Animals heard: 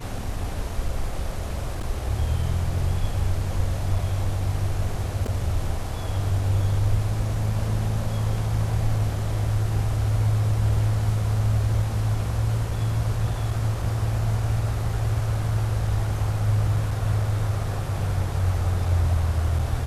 Blue Jay